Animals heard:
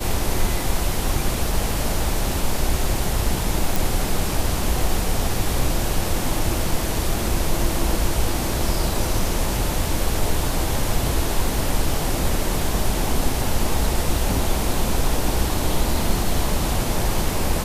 Black-throated Blue Warbler